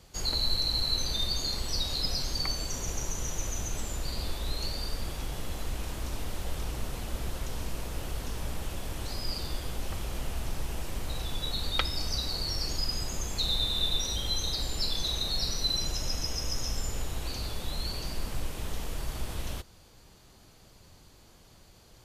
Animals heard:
Eastern Wood pewee, Winter Wren